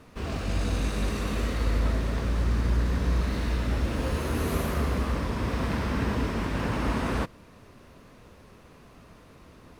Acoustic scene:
street